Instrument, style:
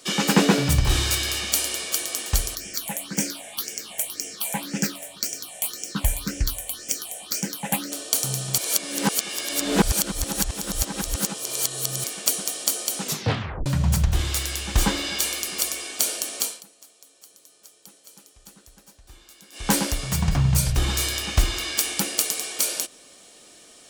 drum kit, jazz